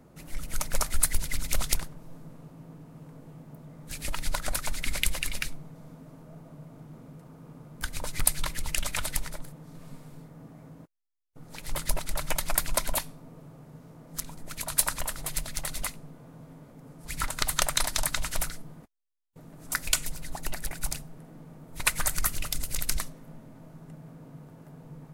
A squishy shakey wet sound of lightly soaped and wet hands being rubbed together very quickly. 27 variations in wetness and "squishiness." Good for scrubbing hands (of course) or a dog shaking water off.